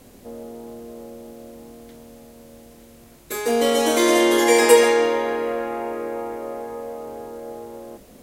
Tuning Swarmandal Indian Harp
Tuning the Swarmandal (Indian Harp) One out of tune strum then (a rather painful) tuning of the Swarmandal's 15 strings. After tuning some much nicer in-tune strums and tinkles.
Tuning is to C sharp with the fourth note (F sharp) removed from the scale. Top note is F going down to a G sharp.